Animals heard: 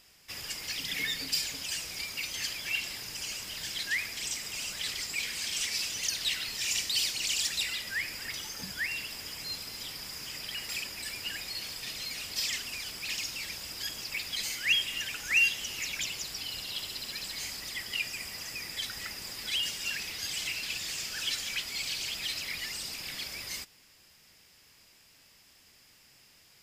Slate-colored Boubou